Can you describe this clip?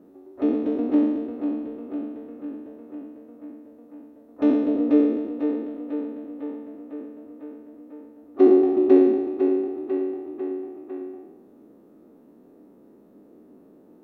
Charvel Guitar ran thru Axe-FX synth patch. Recorded @ 120BPM